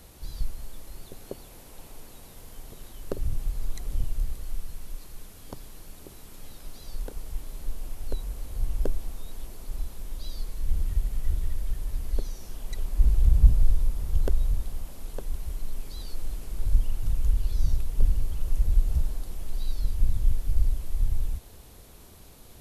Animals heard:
Eurasian Skylark, Hawaii Amakihi